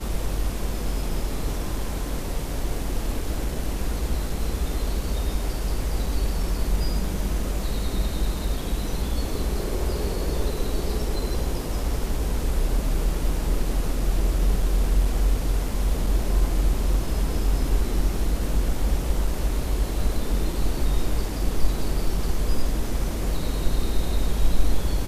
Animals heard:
Black-throated Green Warbler, Winter Wren